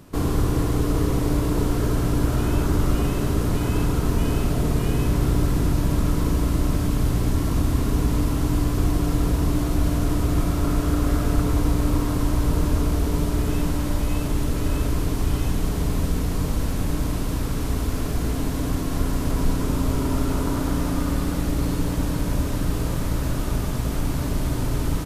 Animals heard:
Red-breasted Nuthatch